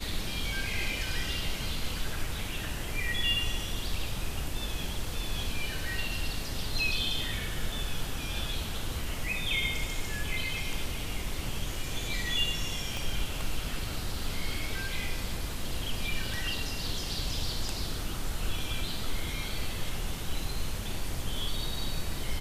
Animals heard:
Black-and-white Warbler, Blue Jay, Eastern Wood pewee, Ovenbird, Red-eyed Vireo, Wood Thrush